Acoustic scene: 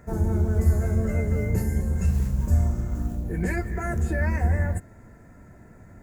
car